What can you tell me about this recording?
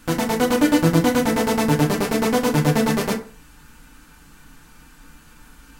saw 1 140bpm
a happy core/trance riff going up scale
140, bpm, core, fast, goth, guitar, happy, hard, house, mtel, piano, rock, speed, stealth, techno, trance